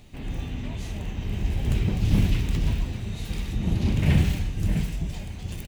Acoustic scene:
bus